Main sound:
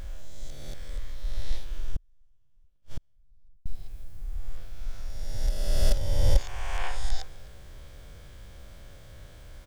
mosquito